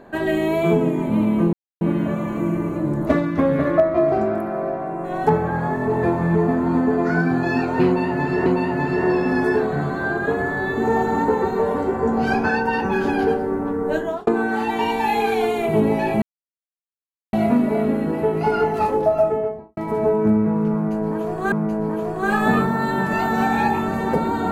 Nadezhda district, Sliven, Bulgaria
This is an important Roma "Ghetto" in Bulgaria.